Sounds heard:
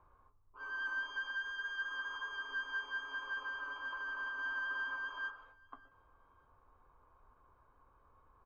bowed string instrument, musical instrument, music